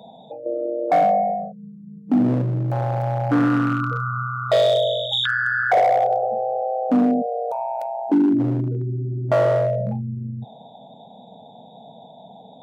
thriller at 100bpm